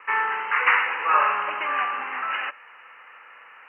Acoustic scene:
cafe